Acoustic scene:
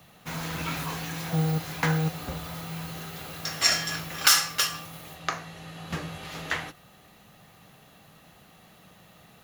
restroom